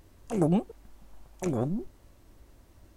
Two gulping sounds!
gulp, voice